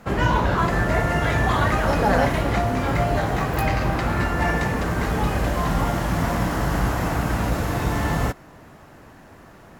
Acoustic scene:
subway station